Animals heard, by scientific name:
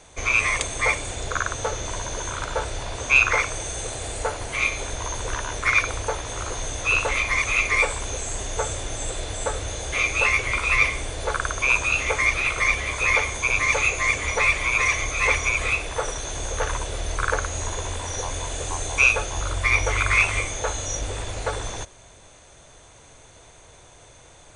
Boana albomarginata, Boana faber, Phyllomedusa distincta